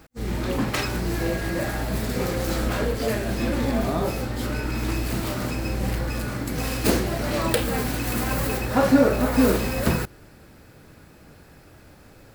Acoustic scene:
crowded indoor